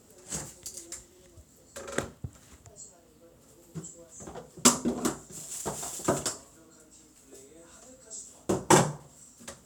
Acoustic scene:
kitchen